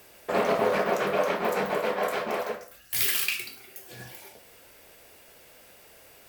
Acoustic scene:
restroom